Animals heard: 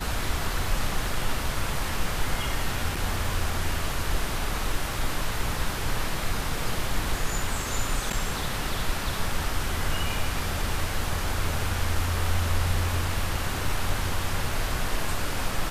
Blackburnian Warbler, Ovenbird